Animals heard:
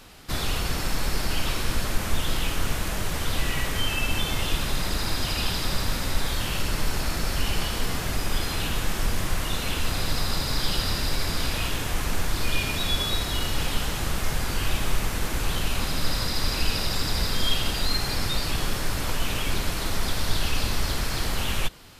Dark-eyed Junco, Hermit Thrush, Ovenbird, Red-eyed Vireo